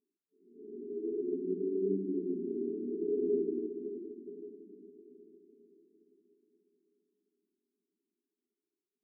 Moaning Ghost
Some kind of ghost moaning or whining. Human voice processed with a binaural simulator plugin and a slight reverb.
monster, whine, whisper, moaning, creepy, ghost, halloween, horror, whining, scary, moan, binaural